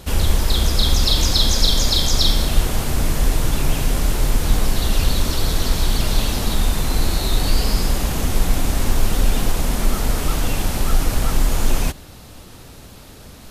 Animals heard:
Black-throated Blue Warbler, Ovenbird